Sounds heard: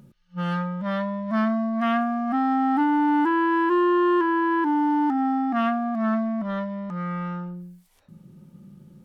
wind instrument and woodwind instrument, musical instrument, music